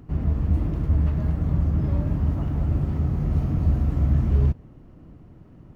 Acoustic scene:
bus